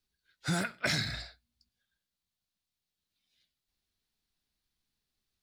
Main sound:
throat clearing